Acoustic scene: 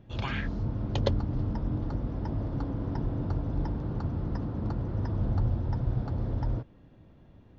car